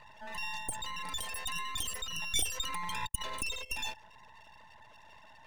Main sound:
bell